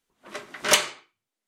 Bolt Lock 2
deadbolt / lock being used
Bolt, chest, key, Lock, Metal, turn, Unlock